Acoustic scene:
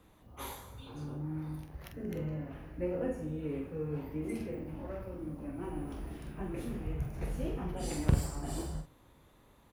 elevator